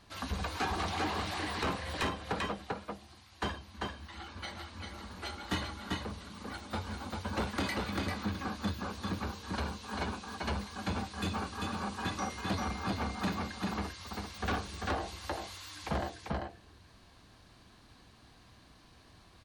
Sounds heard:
bell ringing, cutlery dishes, phone ringing, running water